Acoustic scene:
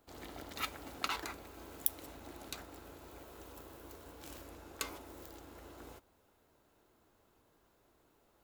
kitchen